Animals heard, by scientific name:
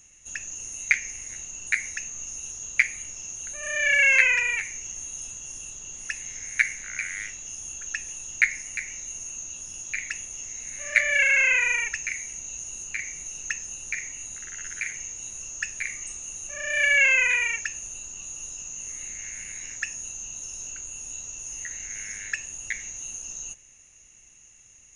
Leptodactylus podicipinus, Physalaemus albonotatus, Pithecopus azureus